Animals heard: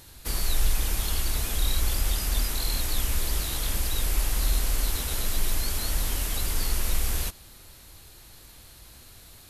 Eurasian Skylark